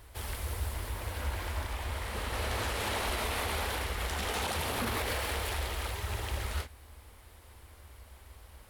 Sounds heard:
waves and surf, ocean, water